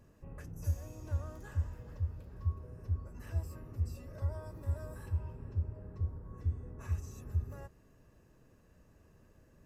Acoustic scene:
car